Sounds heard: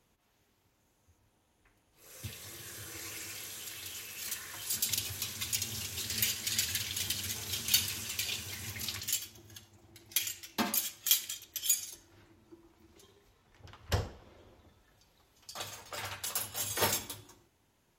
cutlery dishes, running water